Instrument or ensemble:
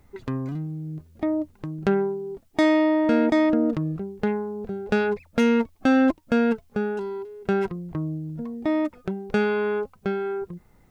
acoustic guitar